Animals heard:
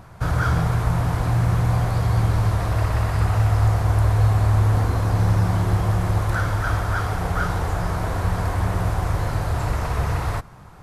American Crow